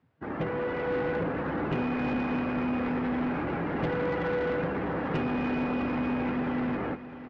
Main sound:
slide rail